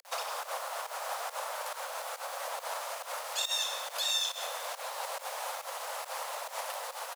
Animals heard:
Blue Jay, unidentified bird